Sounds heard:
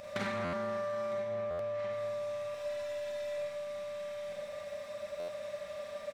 acoustic guitar, guitar, plucked string instrument, musical instrument, music